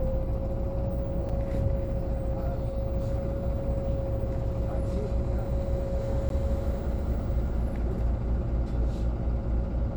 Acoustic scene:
bus